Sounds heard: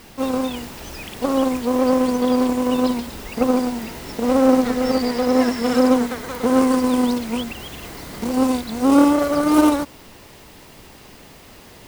insect, wild animals, animal